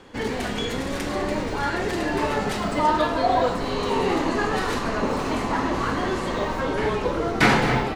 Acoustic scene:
cafe